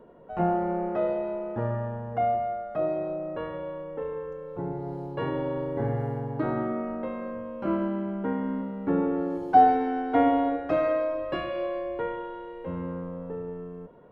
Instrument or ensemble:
solo piano